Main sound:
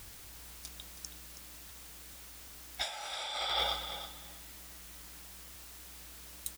sigh